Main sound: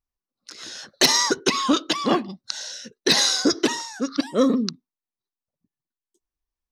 cough